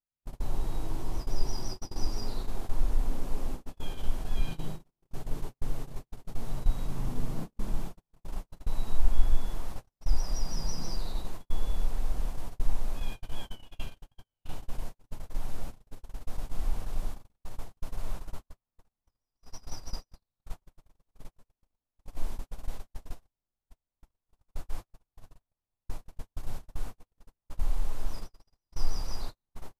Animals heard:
Black-capped Chickadee, Blue Jay, Yellow-rumped Warbler